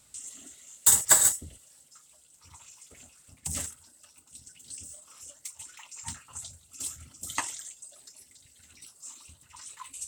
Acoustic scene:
kitchen